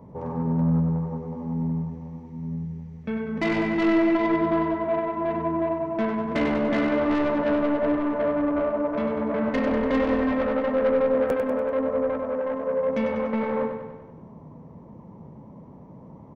This is qiuet, ambience electroguitar melody, where i played minor meditative motive in clean tone whith using delay (Electro-Harmonix memory toy), reverberation (Electro-Harmonix holy grail plus) and Chorus (Vintage Chorus from Crab Guitar Effect) guitar pedals. Record in Cubase, through "presonus inspire 1394". Melodic.
Ambience, ambient, Chords, chorus, delay, echo, effect, electric-guitar, experimental, guitar, meditative, melodic, minor, motive, music, qiuet, reverb, reverberation, song, sound